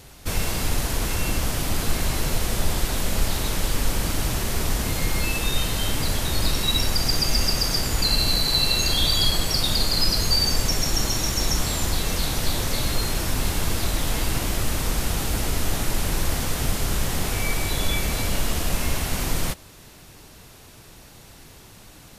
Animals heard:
Common Yellowthroat, Hermit Thrush, Ovenbird, Red-breasted Nuthatch, Winter Wren